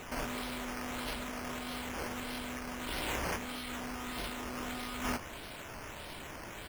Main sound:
slide rail